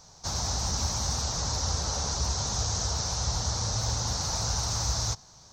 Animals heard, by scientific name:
Magicicada cassini